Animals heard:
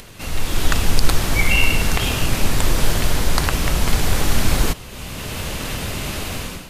American Robin, Red-eyed Vireo